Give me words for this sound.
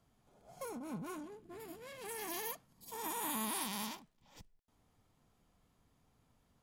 Rubbing and touching and manipulating some styrofoam in various ways. Recorded with an AT4021 mic into a modified Marantz PMD 661.